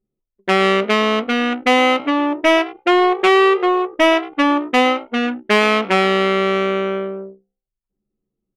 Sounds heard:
wind instrument and woodwind instrument, musical instrument, music